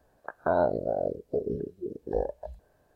A clear sound of a rumbling stomach. Highly recomended to be cut a little.